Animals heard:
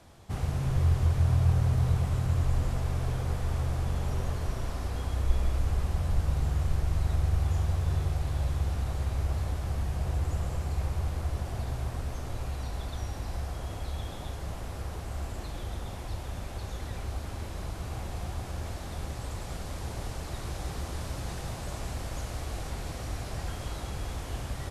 American Goldfinch, Song Sparrow